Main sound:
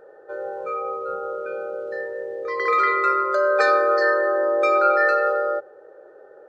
bell